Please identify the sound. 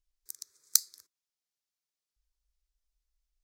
Watch Clasp Snap Closed
The sound of my Binger watch clasp being closed around my wrist.
Recorded with a Blue Yeti Pro microphone.
Watch, Watch-close, Watch-snap, Watch-snap-closed, Watch-sounds, Wristwatch